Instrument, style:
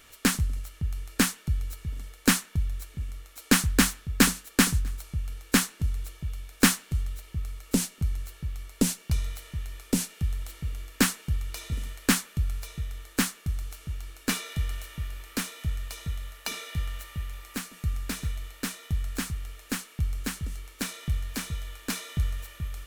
drum kit, latin